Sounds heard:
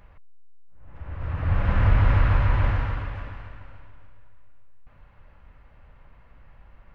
motor vehicle (road), vehicle